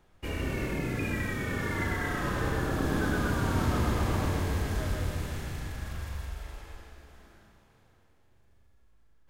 The third render of a SunVox module chain with feedback loops through granular pitch reduction.